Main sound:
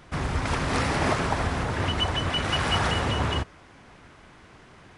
ship or boat